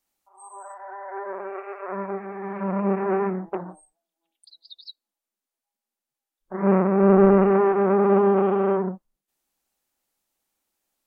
A stereo field-recording of a Bee foraging for nectar on a spring flowering Heather plant. I don't know what species of bee it was but it was smaller than a Bumble Bee (Bombus terrestris) and larger than a Honey Bee (Apis mellifera). Sony ECM-MS907 > FEL battery pre-amp > Zoom H2 line in.
ms, birds, field-recording, stereo, bee